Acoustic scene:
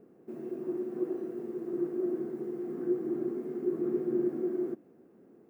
subway